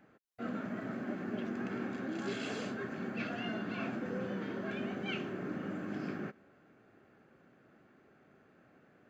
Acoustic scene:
residential area